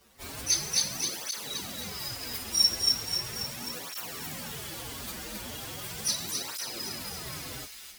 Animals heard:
Iiwi